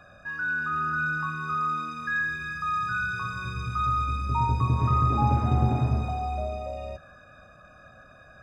Piras0intro
Mistyc sound for intro.
Made with Propellerhead reaso for cronache di narnia
NARNIA, INTRO, BELLS